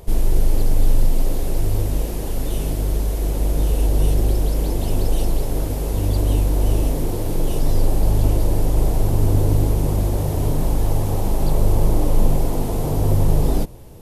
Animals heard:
Hawaii Amakihi